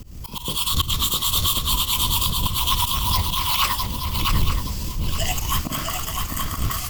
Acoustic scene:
restroom